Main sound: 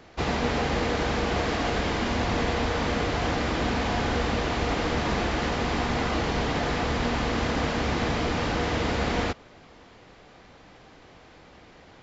fan